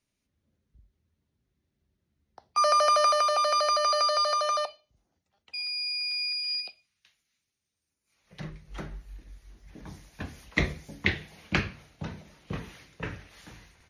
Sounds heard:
bell ringing, door open close, footsteps